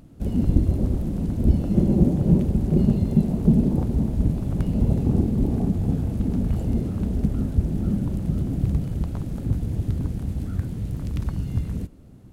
Huge Thunder
We were having a small rainstorm, so I thought I'd go out and record the rain. As you can see, (or hear!), I got much more than that! This is the complete original audio, all unedited. It sounds as if the lightning struck at least three times! Enjoy! (I know I do!)
boom, field-recording, huge, lightning, nature, thunder